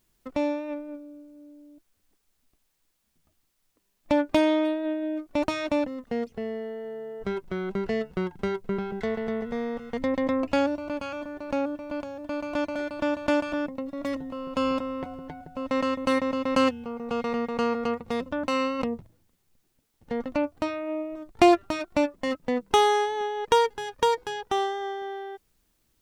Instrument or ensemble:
acoustic guitar